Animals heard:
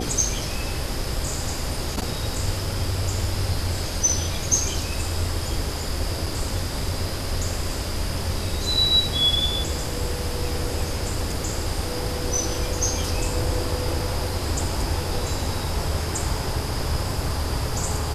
Black-capped Chickadee, unidentified bird